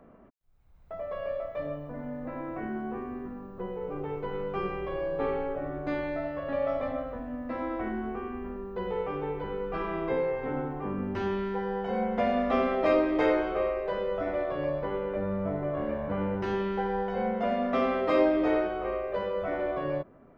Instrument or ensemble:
solo piano